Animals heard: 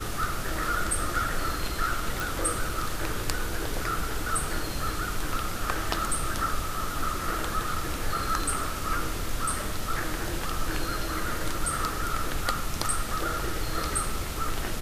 American Crow, Red-winged Blackbird